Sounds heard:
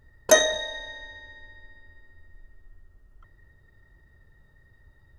keyboard (musical), musical instrument, music